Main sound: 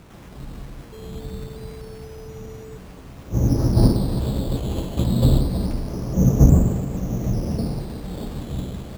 thunder